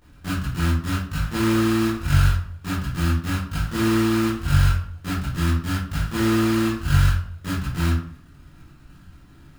FunkBass GrooveLo0p Gm 7
Funk Bass Groove | Fender Jazz Bass
Ableton-Bass, Ableton-Loop, Bass, Bass-Groove, Bass-Loop, Bass-Recording, Bass-Sample, Bass-Samples, Beat, Compressor, Drums, Fender-Jazz-Bass, Fender-PBass, Fretless, Funk, Funk-Bass, Funky-Bass-Loop, Groove, Hip-Hop, Jazz-Bass, Logic-Loop, Loop-Bass, New-Bass, Soul, Synth-Bass, Synth-Loop